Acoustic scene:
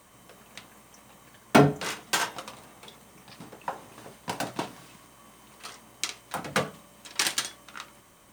kitchen